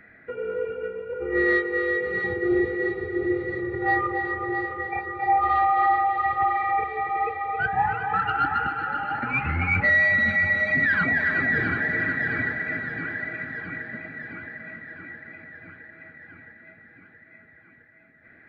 A samurai at your jugular! Weird sound effects I made that you can have, too.